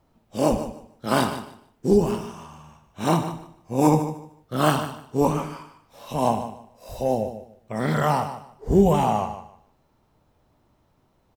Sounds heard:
shout, human voice